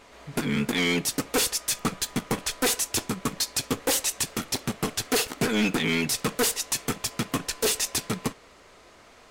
generic beatbox 1
1, beatbox, dare-19, generic